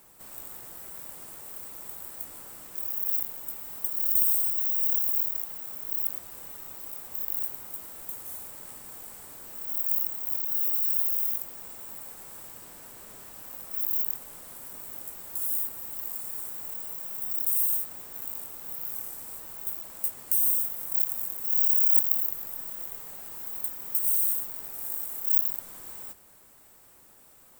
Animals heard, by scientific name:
Platycleis iberica